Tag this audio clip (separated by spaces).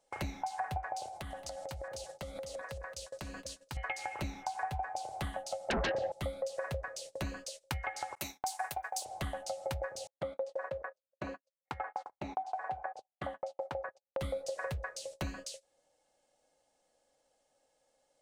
120bpm beat conga congas crazy-percussion flanger loop original percussion rhythm rhythmic